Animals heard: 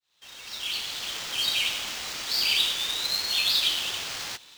Eastern Wood pewee, Hermit Thrush, Red-eyed Vireo